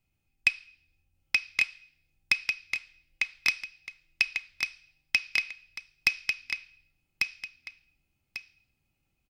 Claves (wooden blocks) played by me for a song in the studio.
blocks, claves, percussion, rhythm, wooden